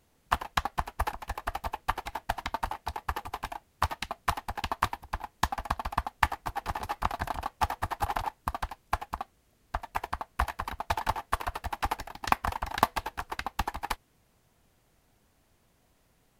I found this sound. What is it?
Braille'n speak is a notetaker for blind people with Braille input and speech output. The development was discontinued. Here is an example how it sounds when someone is typing on it. Recorded with Zoom H1.